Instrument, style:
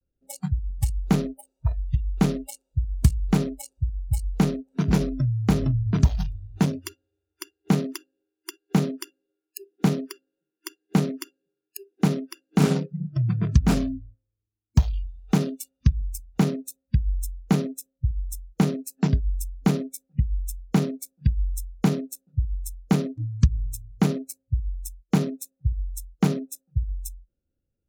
drum kit, jazz